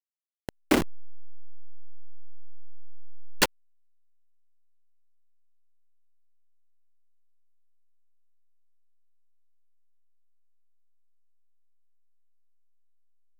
Milk jug, pick up, put down, screw cap, unscrew cap
Picking up and putting down a gallon of milk, then screwing and unscrewing the top
down, top